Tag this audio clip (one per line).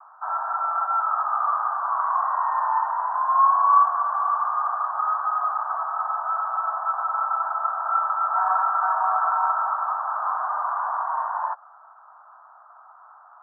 fear
field-recording
hydrophone
panic
rubber
siren